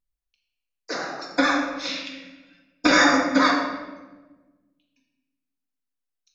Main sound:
cough